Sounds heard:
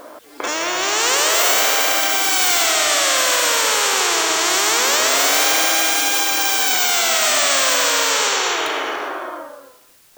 motor vehicle (road), siren, vehicle, alarm